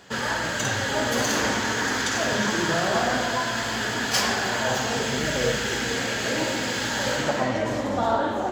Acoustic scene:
cafe